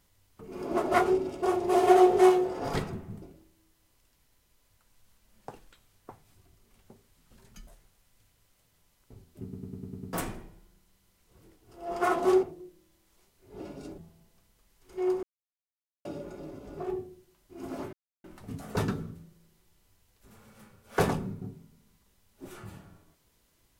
Some deep metal scraping and impacts.